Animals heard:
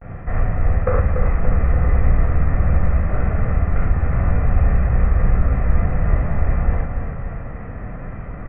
Black-throated Green Warbler